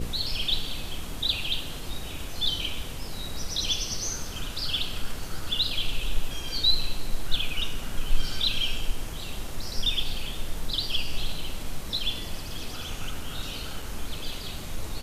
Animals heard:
American Crow, Black-throated Blue Warbler, Blue Jay, Red-eyed Vireo